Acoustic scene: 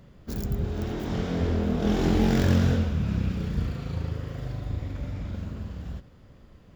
street